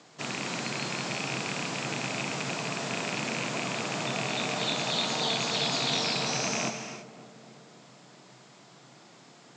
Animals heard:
Black-throated Blue Warbler, Ovenbird, Yellow-rumped Warbler